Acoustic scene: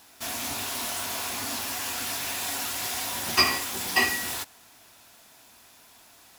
kitchen